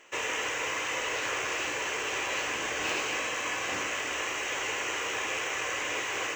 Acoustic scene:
subway